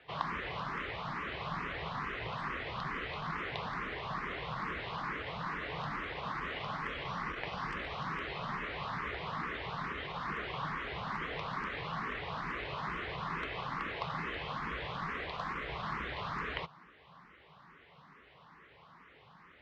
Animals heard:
Black-throated Green Warbler, Ovenbird, Red-breasted Nuthatch